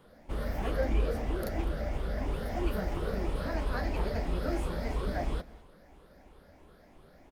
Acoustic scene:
bus